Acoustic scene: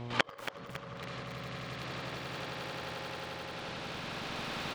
kitchen